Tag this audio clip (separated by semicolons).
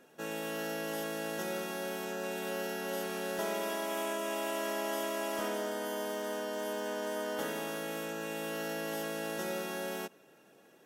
120; 120bpm; bpm; kazoo; loop; synth; synthetyzer